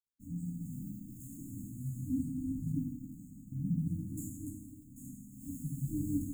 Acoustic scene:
cafe